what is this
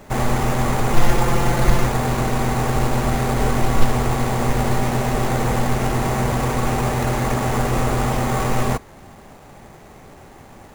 Centennial Pool Rainier Police Stn
Side street near police station
Street, Hum, Traffic